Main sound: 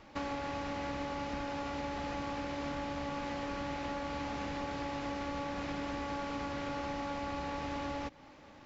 fan